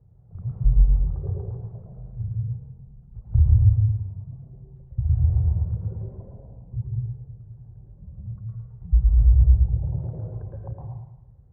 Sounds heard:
ocean, water